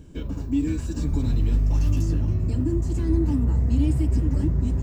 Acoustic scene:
car